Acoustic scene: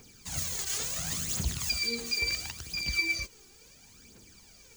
elevator